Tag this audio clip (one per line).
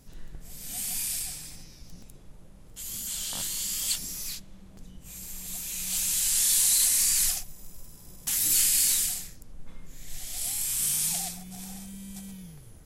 hand
motor
robot